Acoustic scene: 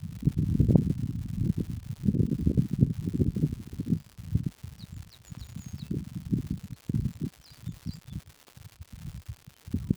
park